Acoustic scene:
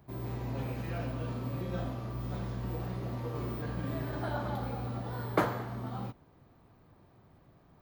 cafe